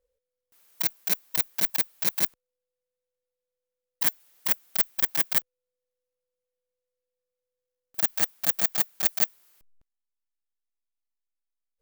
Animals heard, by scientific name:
Tessellana tessellata